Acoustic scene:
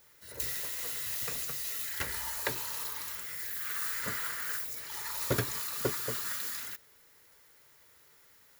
kitchen